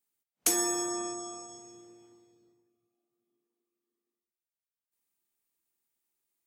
Chime Rod F4 (100% velocity)
Plastic pen striking single rod from this set of grandfather clock chimes:
Rod is F4 in scientific pitch notation, roughly corresponding to 349.23Hz or MIDI note 65. Struck with 100% velocity relative to sound pack. Recorded with internal mic of 21.5-inch, Late 2009 iMac (sorry to all audio pros 😢).
chiming, music, grandfather-clock, music-note